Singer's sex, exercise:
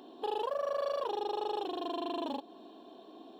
female, arpeggios